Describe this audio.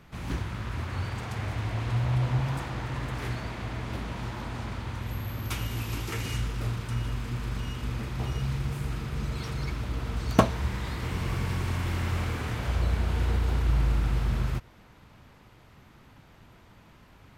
Filling Car
Not a great recording. But is some ambience from a service station while filling a car. The microphones were rest on the roof of the car separated by about 15 cm. Recording chain: Panasonic WM61A (microphones) - Edirol R09HR (digital recorder).
automotive, car, car-care, diesel, filling, fuel, gas-station, petrol, petrol-station, pump, service-station